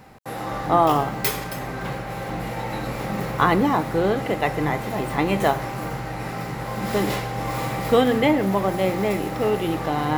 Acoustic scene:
crowded indoor